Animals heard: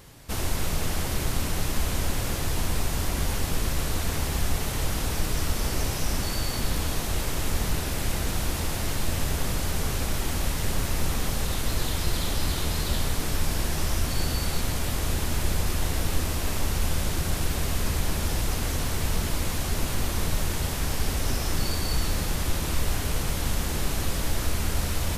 Black-throated Green Warbler, Ovenbird